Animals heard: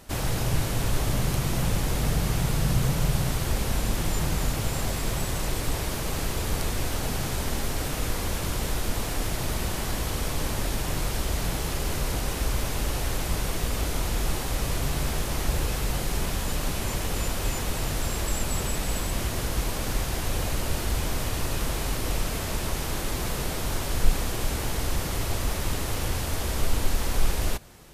Golden-crowned Kinglet, Red-breasted Nuthatch